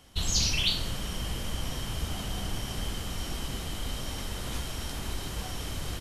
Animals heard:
Cabanis's Wren